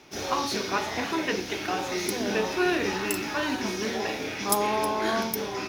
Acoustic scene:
restaurant